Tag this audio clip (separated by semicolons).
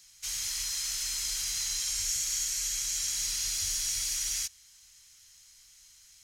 Gas; Pressure